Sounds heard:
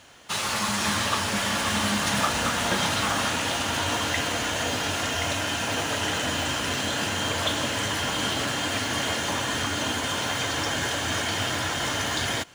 running water, toilet flushing